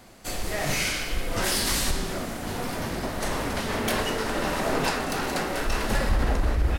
BILLINSGATE FISH MARKET LONDON AMBIENCE
Ambience at Billingsgate Fish Market
polystyrene, atmospheric, soundscape, background-sound, Billingsgate, general-noise, box, field-recording, Ambience, ambiance, atmosphere, atmo, Market, background, buzz-track, London, ambient, Fish, Billingsgate-Fish-Market, atmos